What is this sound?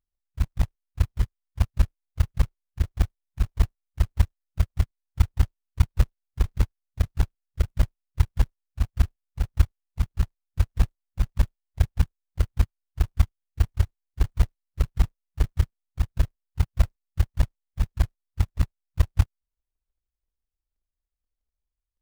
heartbeat-100bpm
A synthesised heartbeat created using MATLAB.